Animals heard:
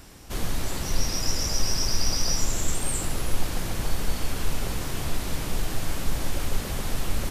Blackburnian Warbler